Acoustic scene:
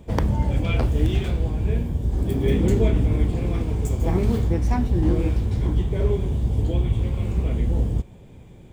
crowded indoor